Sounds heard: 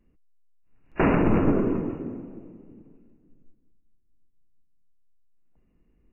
boom, explosion